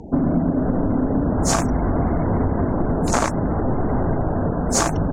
walking in snowstorm
steps, footstep, snowstorm, cold, snow, walk, walking, wind, footsteps